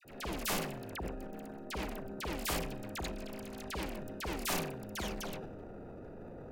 Loop with a pleasant melody and drums. cheers!
120-bpm, atmospheric, chillout, click, delay, drum, drumloop, glitch, loop, organic, pad, synthesizer